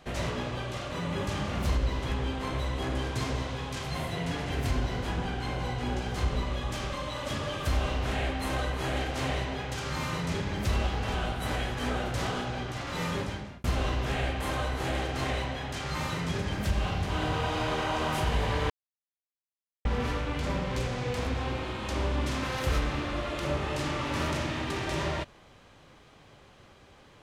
Genre: Epic Orchestra.
Track: 69/100
Sketched composition, not final.